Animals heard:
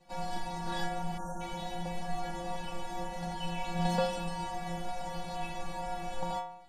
Black-throated Blue Warbler, Red-eyed Vireo